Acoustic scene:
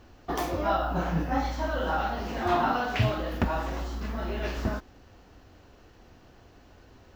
crowded indoor